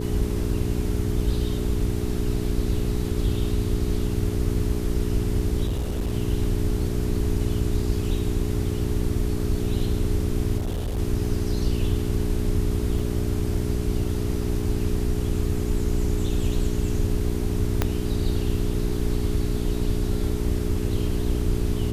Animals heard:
American Redstart, Black-and-white Warbler, Ovenbird, Red-eyed Vireo